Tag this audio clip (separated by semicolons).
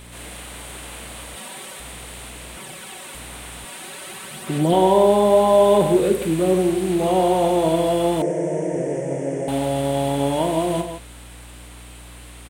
footstep; forest; adhan